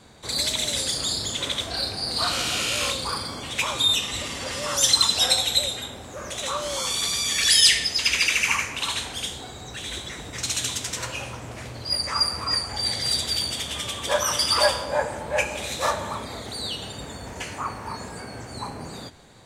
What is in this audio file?
Laguna Miramar Nayarit 6pm
En la laguna de Miramar en Nayarit, Mexico, 6pm. Muchos pajaros distintos; perros del campo vecino. El mar esta a 500m.
Lagune de Miramar, Nayarit, Mexique, 18:00. De nombreux oiseaux, chiens du village dans le fond. L'océan est à 500m.
DECODED MS stereo, Sennheiser MKH30&50
Miramar, lagune, oiseaux, pajaros, birds, nayarit, laguna, Mexico